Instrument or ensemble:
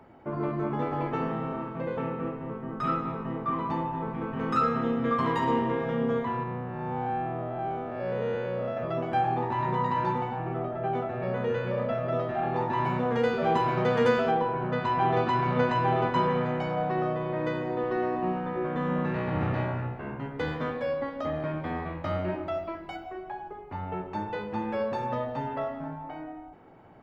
solo piano